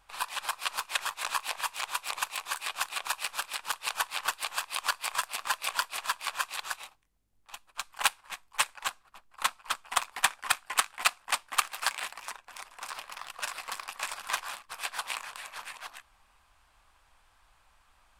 Matchbox shaking-20120410-024934
Matchbox shaking and tapping. Recorded with Tascam DR-40 internal mic Stereo X-Y.